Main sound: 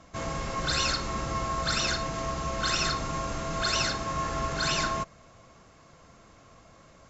slide rail